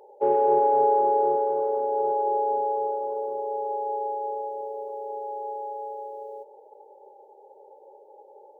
Ambient118BPM
rhodes, ambient